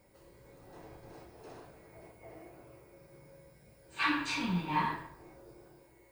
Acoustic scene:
elevator